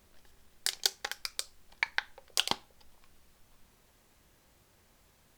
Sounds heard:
crumpling and crinkling